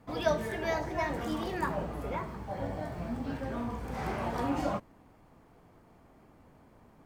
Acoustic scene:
restaurant